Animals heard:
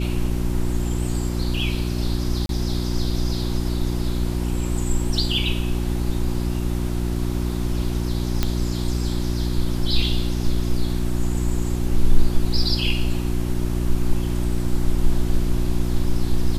Bay-breasted Warbler, Blue-headed Vireo, Ovenbird